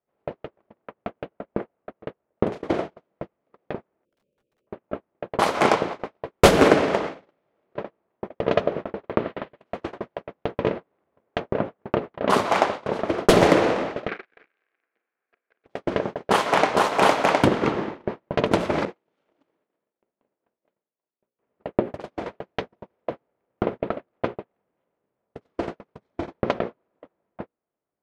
Recorded with the zoom recording device on New Year's Eve 01.01.2019 in Hessen / Germany. A firework in a small town.
cinematic, drone, strikes, New-Years-Eve, boom, film, dark, soundscape, dramatic, bangers, ambient, suspense, movie, horror, background-sound, atmosphere, Rockets, ambience, firework, shot, mood, blasts, background, cannon, guns, hollywood